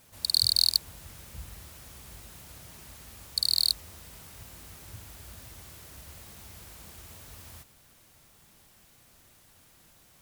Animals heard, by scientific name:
Nemobius sylvestris